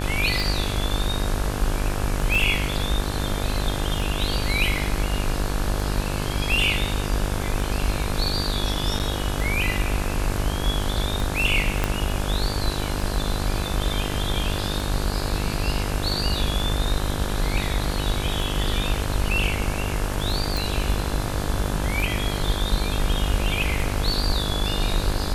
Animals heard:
Eastern Wood-Pewee, Great Crested Flycatcher, Veery